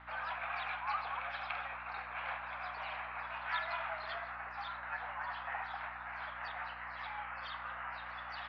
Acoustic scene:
park